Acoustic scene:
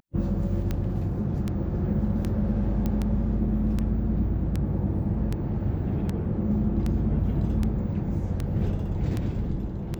bus